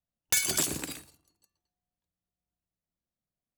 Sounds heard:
shatter, glass